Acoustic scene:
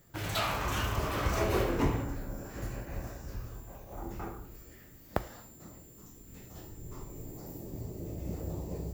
elevator